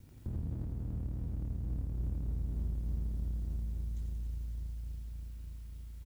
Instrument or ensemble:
bass drum